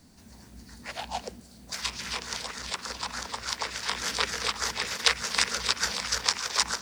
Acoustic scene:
restroom